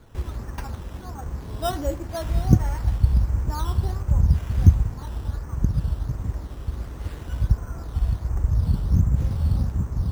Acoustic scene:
residential area